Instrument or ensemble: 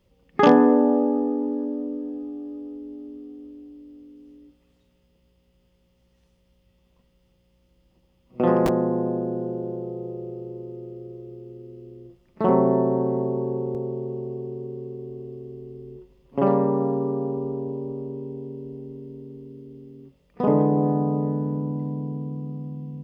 electric guitar